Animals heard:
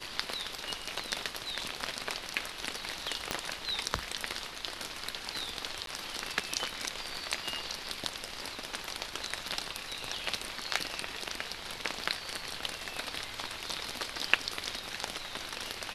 Apapane, Red-billed Leiothrix